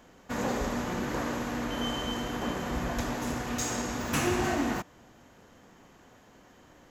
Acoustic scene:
subway station